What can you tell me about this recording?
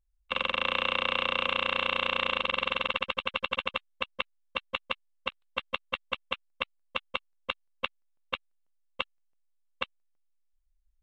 A dual mono simulation of a geiger counter passing over a hotspot.
clicks, geiger-counter, instrument, mono, particle-detector, radiation